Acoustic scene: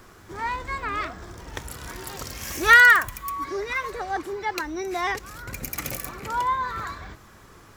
park